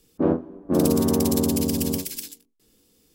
FX wait 1
A noise you might get after saying "no, wait..." and pausing dramatically.